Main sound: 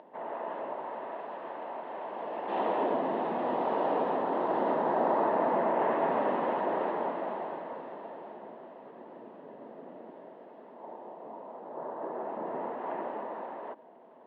waves